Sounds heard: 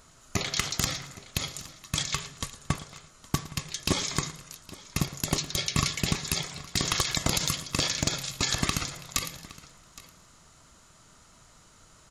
frying (food), domestic sounds and home sounds